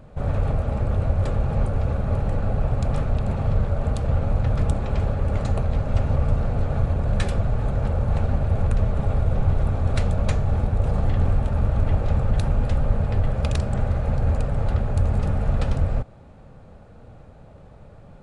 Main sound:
fire